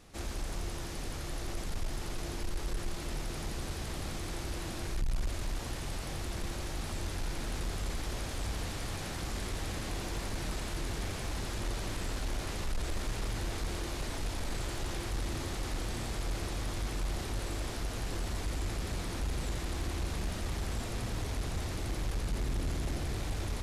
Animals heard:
unidentified bird